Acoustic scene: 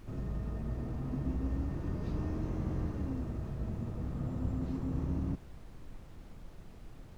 bus